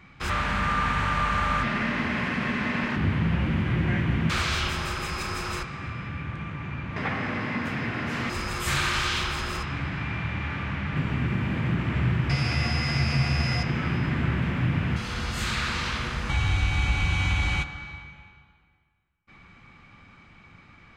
Danskanaal (Geluid)
A sequence of machine and ambiance noises of a chemical factory.
Gent, industry, industrial, factory, noise, machine, mechanical, rhythm, machinery